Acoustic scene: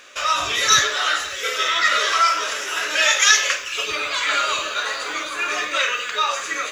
crowded indoor